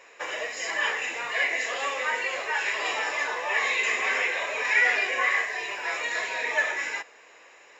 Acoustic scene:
crowded indoor